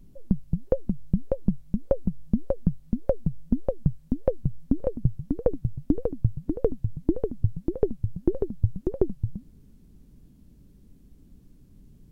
technosaurus rhythm shift 2
While I was playing around with some "extreme settings" on my Technosaurus Micron, this rhythmic structure came out. The bleeps are from the resonance of the 12 pole filter, driven by the LFO. Here, the LFO is driving also the oscillator pitch, resulting in a rhythm shift.
Recorded directly into Audacity through my Macbook internal soundcard.